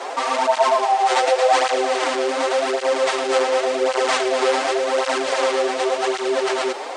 Feedback-System-with-distortion 18-Jul-2010
Sound created in Ableton Live by a feedbacking system. Can't remember any details.
The sound is harsher than previous sounds in the pack. I think there is some sort of pitch changing effect and a distortion in the feedback loop.
I played with volumes and effects parameters in realtime to produce this sound.
If trying something like this always place a limiter on the master channel... unless you want to blow your speakers (and your ears) !
Created Jul 2010.